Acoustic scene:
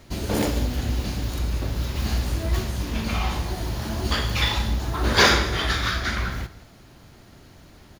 restaurant